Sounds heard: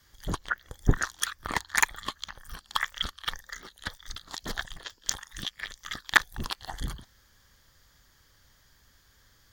chewing and mastication